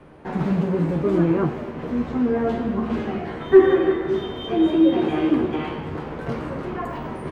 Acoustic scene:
subway station